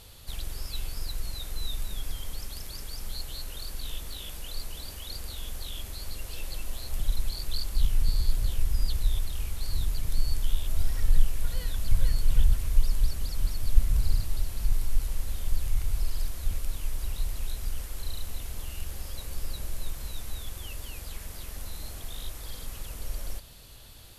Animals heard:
Erckel's Francolin, Eurasian Skylark, Hawaii Amakihi